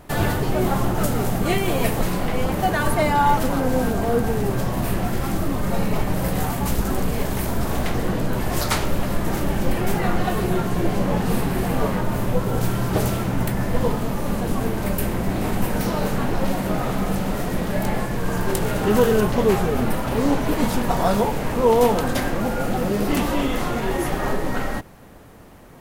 0140 Department store 5
Walking in a supermarket. People walking and talking. Music in the background
20120122
field-recording, footsteps, korea, korean, market, seoul, shop, voice